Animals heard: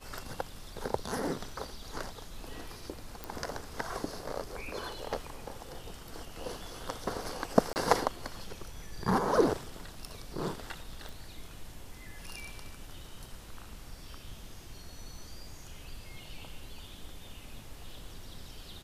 American Robin, Black-throated Green Warbler, Eastern Wood pewee, Ovenbird, Red-breasted Nuthatch, Wood Thrush